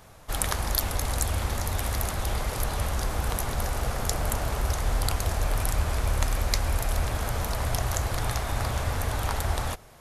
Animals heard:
White-breasted Nuthatch